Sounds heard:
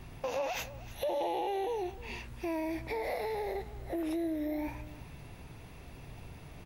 speech, human voice